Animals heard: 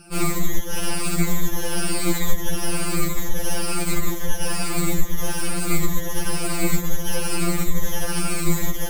Common Yellowthroat